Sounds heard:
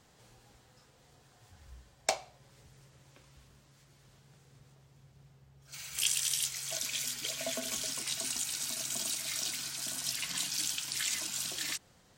light switch, running water